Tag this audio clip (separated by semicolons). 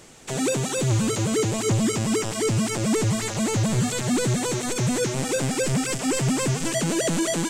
arpeggio; rave; hardcore; arp; uk-hardcore; synth; happy-hardcore; hardcore-rave; 170bpm; arpeggiated; riff; loop; hardcore-techno